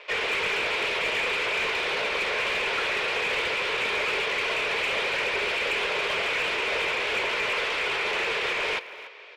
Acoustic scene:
restroom